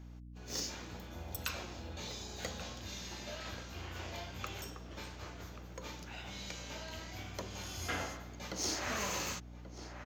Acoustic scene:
restaurant